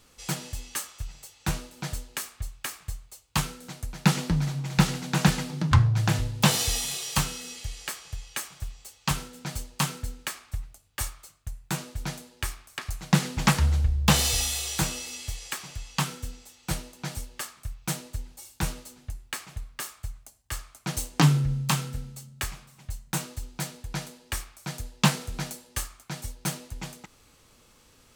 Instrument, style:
drum kit, reggae